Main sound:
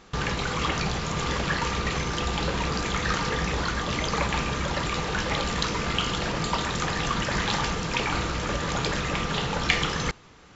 pump